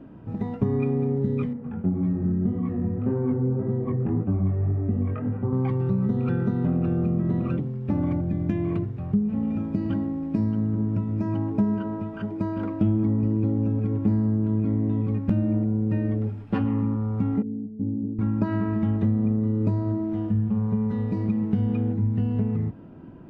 Yamaha C-40 nylon string acoustic.
guitar, nylon-guitar, acoustic